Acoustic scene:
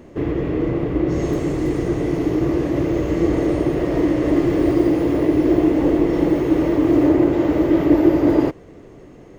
subway